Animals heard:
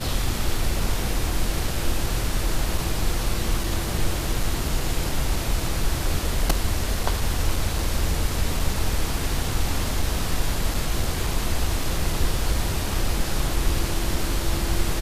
Ovenbird